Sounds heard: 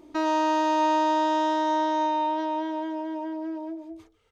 wind instrument and woodwind instrument, musical instrument, music